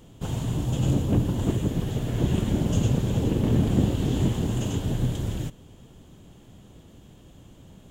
GGB A0217 main cable at NE pylon
Contact mic recording of the Golden Gate Bridge in San Francisco, CA, USA from the main cable near the northeast pylon. Recorded October 18, 2009 using a Sony PCM-D50 recorder with Schertler DYN-E-SET wired mic.
metal, steel, Schertler, contact, microphone, Sony-PCM-D50, wikiGong, cable, contact-microphone, field-recording, Golden-Gate-Bridge, DYN-E-SET, contact-mic, bridge